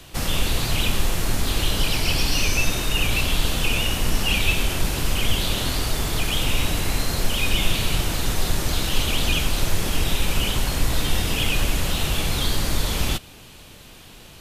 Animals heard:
American Robin, Black-throated Blue Warbler, Eastern Wood pewee, Ovenbird, Red-eyed Vireo